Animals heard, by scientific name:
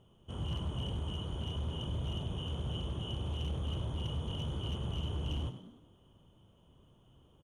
Oecanthus fultoni